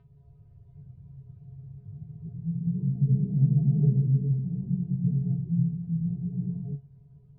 ambient - airflow howling
A mystic airflow recorded near a door in my house. At this time a strong breeze got through the opened window.
airflow, atmo, door, horror, howl, mystic, wind